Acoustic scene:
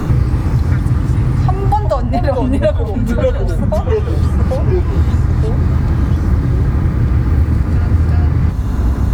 car